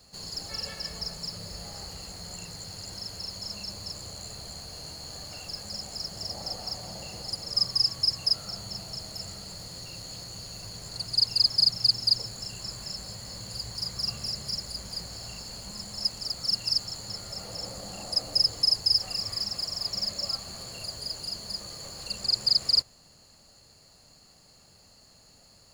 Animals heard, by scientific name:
Loxoblemmus arietulus